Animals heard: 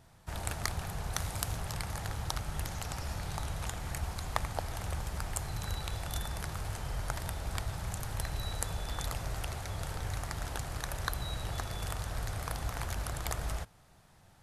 Black-capped Chickadee